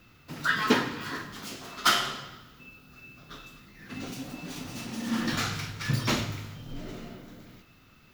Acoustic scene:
elevator